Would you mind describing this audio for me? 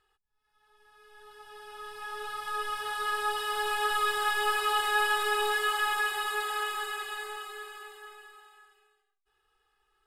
Redemption Choir
Pad sound, with an airy choir type feel to it.